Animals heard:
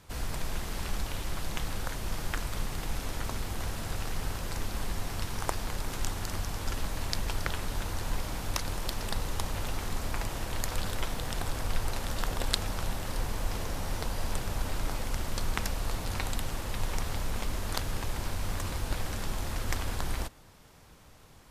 Black-throated Green Warbler